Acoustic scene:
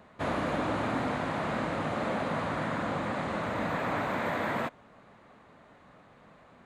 street